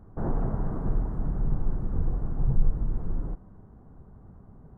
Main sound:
thunder